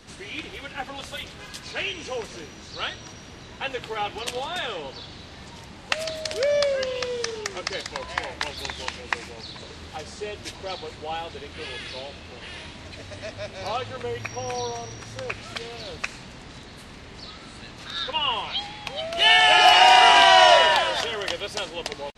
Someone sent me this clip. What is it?
philadelphia independencehall rear
Behind Independence Hall in Philadelphia recorded with DS-40 and edited in Wavosaur.
city, field-recording, independence-hall, philadelphia